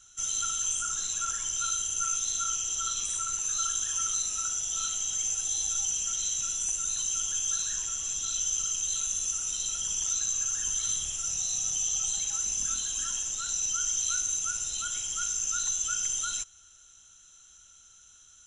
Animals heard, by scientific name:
Leptodactylus fuscus